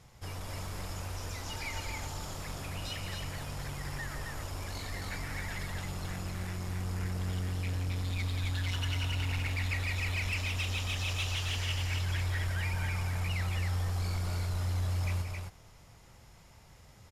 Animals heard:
Northern Brownbul